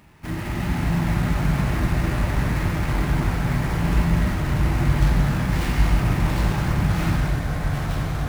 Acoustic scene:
restroom